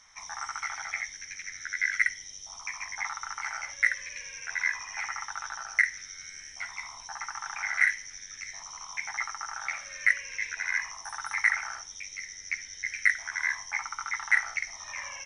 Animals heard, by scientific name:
Phyllomedusa sauvagii, Physalaemus albonotatus, Pithecopus azureus